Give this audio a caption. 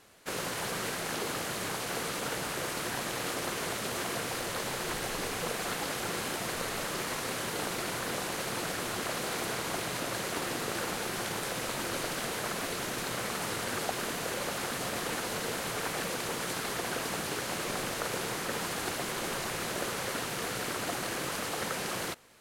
the sound of big stream in the mountains - front
field-recording, mountain-forest, river-waterfall, stream, water, woods